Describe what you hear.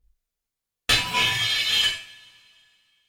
Sliding Metal 11
blacksmith, clang, iron, metal, metallic, rod, shield, shiny, slide, steel